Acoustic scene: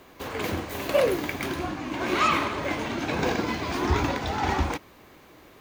park